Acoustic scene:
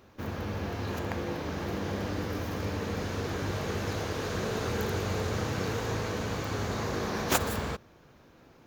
residential area